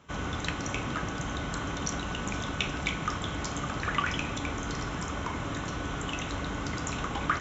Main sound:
pump